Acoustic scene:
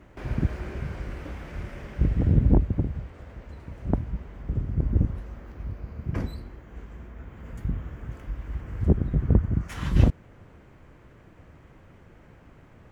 residential area